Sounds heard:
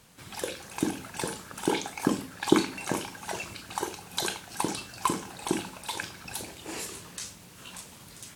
dog, domestic animals and pets, animal